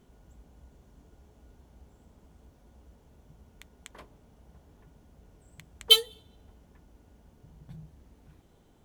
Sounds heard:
alarm, car, motor vehicle (road), vehicle